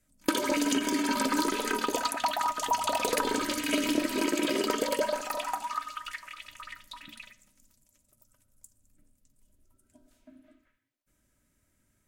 20190102 Pouring Water into Toilet 1
drain, pour, bath, pouring, water, bathroom, sink, liquid, toilet, drip